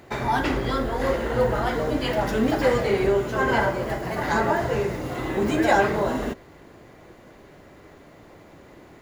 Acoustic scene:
cafe